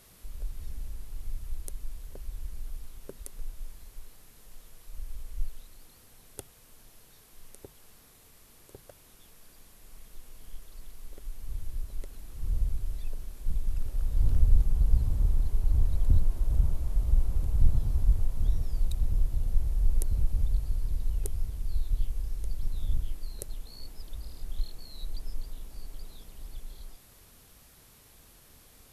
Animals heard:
Eurasian Skylark, Hawaii Amakihi